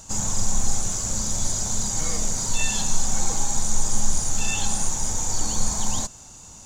Ambience Farm 02
farm, field-recording, ambience